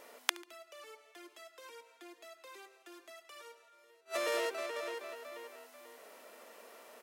Trance Melody 135 BPM F Major (with effects tail)
This sound was created using a V-Synth GT and processed using third partie effects and processors.
135-BPM, Dance, EDM, Electric, F-Major, Melody, Music, Riff, Sample, Trance